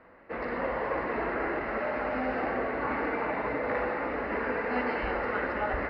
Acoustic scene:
subway station